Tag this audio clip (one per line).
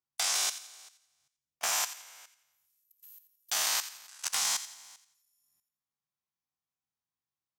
chain
drop
floor
rhythmic
wooden